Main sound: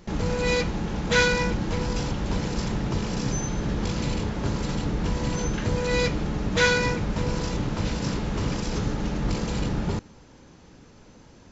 slide rail